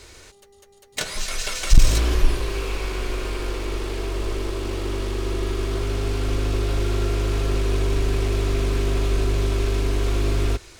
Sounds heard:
engine starting, engine